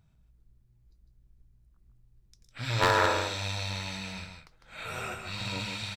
26-angry fox
angry fox sound
angry, anger, fox